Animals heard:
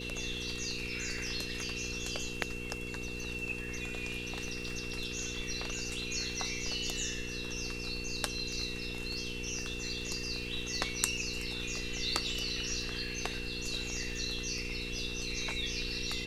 Apapane, Iiwi